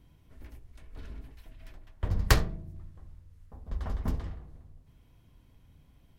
Rumbling Metal Drawer
ambient, drawer, industrial, metal